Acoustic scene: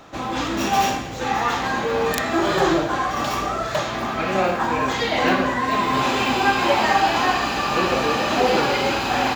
cafe